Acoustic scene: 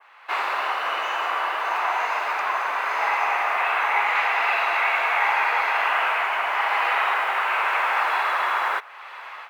subway station